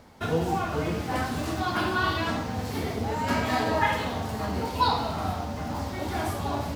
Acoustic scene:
cafe